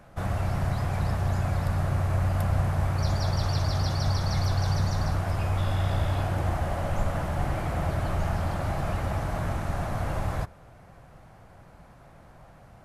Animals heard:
American Goldfinch, Red-winged Blackbird, Swamp Sparrow